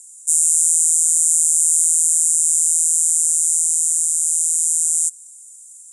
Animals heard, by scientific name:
Diceroprocta eugraphica